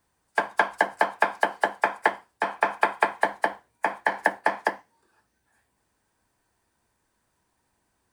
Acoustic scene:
kitchen